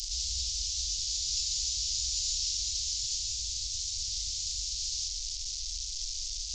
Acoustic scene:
subway station